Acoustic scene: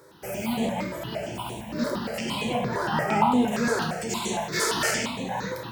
restaurant